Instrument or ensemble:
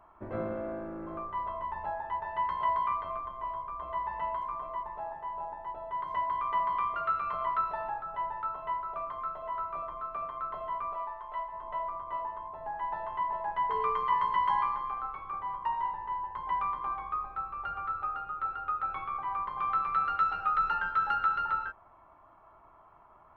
solo piano